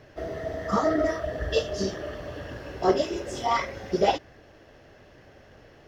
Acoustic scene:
subway